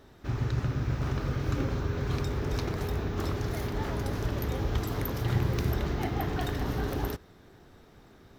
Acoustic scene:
residential area